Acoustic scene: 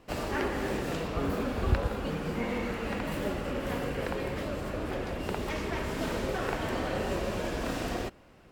crowded indoor